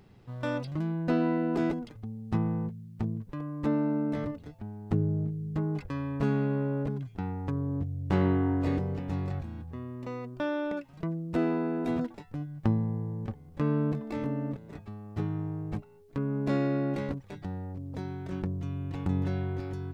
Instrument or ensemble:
acoustic guitar